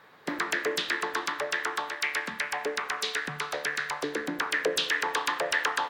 Wild Things
A 1 minute build centered around some simple progressions with some building clean analog synth. Perhaps could be background in a film?